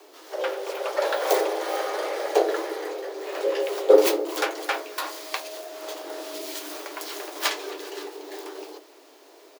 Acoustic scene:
elevator